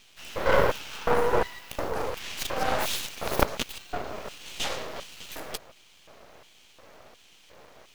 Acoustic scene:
crowded indoor